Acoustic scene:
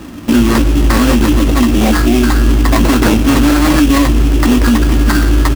car